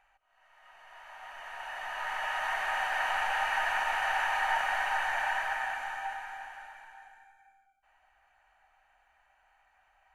Air Gasps
Pad sound, breathy almost gaspy type sound, great for horror soundtracks.